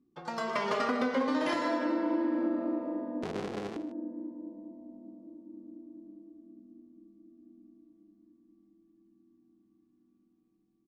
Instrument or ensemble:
dan tranh